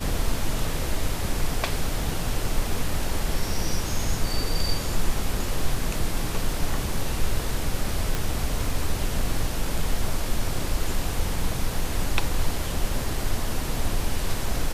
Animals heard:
Black-throated Green Warbler